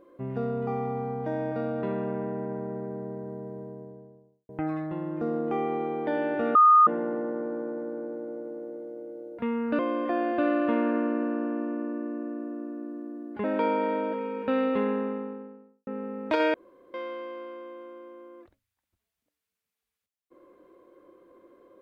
indie rockin' 5
Please use it sample and make something good :-)
If you use this riff please write my name as a author of this sample. Thanks. 90bpm
background, drama, dramatic, emo, evil, film, good, guitar, impending, mellow, movie, peaceful, plucked, relaxed, repetition, satan, threatening, tranquil, vs